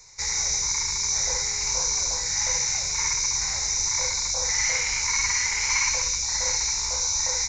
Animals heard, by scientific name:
Boana albopunctata, Boana lundii, Physalaemus cuvieri